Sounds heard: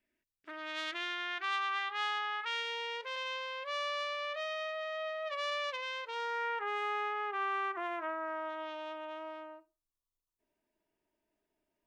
trumpet, brass instrument, musical instrument, music